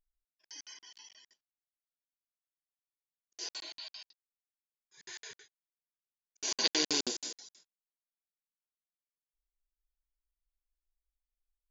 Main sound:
sniff